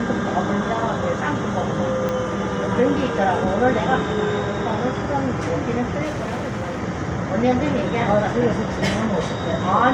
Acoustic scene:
subway